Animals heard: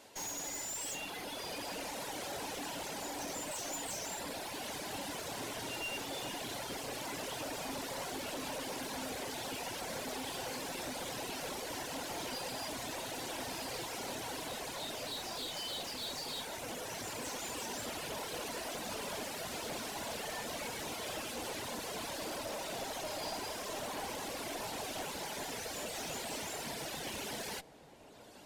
Barred Owl, Black-throated Green Warbler, Blackburnian Warbler, Hermit Thrush, Ovenbird